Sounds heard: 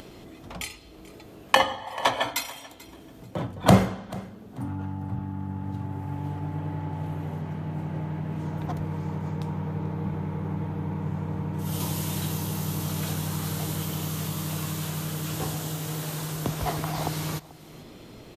cutlery dishes, microwave, running water